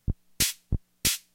March Drum Loop extracted from the Yamaha PS-20 Keyboard. If I'm not mistaken, all drum loops are analog on this machine
Analog-Drum-Loop, Yamaha